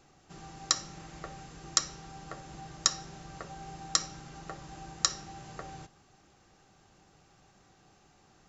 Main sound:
valve